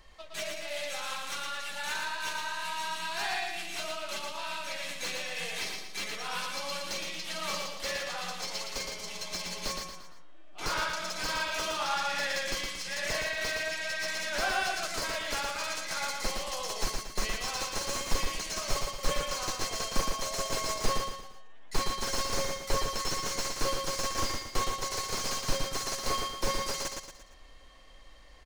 En las tradiciones de pueblos de Castilla y en otros lugares las cualidades sonoras de los instrumentos de cocina eran utilizados musicalmente, en este audio, de los Pastores de Casavieja, podemos escuchar varios de ellos.
Durante la grabación el micrófono se acercó sucesivamente a cada instrumento para resaltarlo en un primer plano sonoro y poder distinguir separadamente su particular sonido, por eso hay cambios de volumen.
Instrumentos: calderillo, zambomba, almirez, bandeja, botella de anís, percutidos o frotados con cucharas, llaves, tenedores; acompañados de voz como era su normal uso.
El sonido fue captado en la calle durante las fiestas navideñas 2014.
In the traditions of towns of Castile and elsewhere the sonic qualities of cooking instruments were used musically, in this audio, of Shepherds of Casavieja, we can hear several of them.